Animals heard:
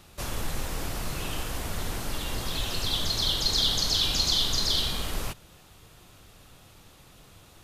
Ovenbird, Red-eyed Vireo